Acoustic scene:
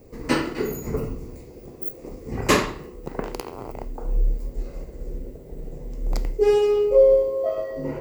elevator